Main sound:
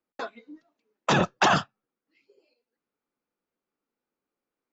cough